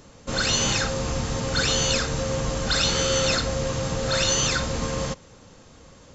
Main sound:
slide rail